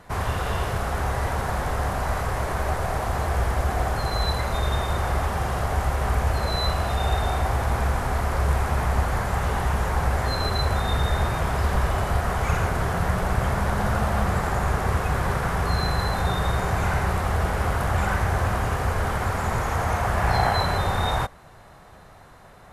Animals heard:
Black-capped Chickadee